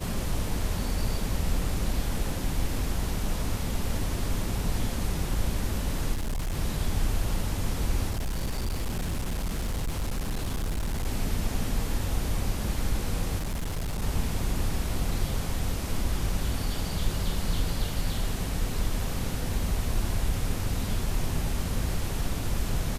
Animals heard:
Black-throated Green Warbler, Ovenbird, Red-eyed Vireo